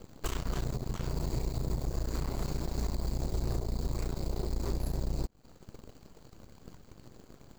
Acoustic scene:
elevator